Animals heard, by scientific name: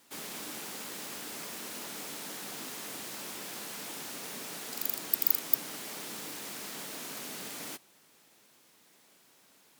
Barbitistes obtusus